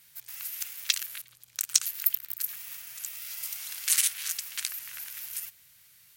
grapefruit squish
Squishing half a grapefruit in a bunch of different ways to make some gross and strange sounds. Recorded with AT4021 mic an Modified Marantz PMD661. There was some noise from our neighbor's heat so I EQ'd that out as much as possible.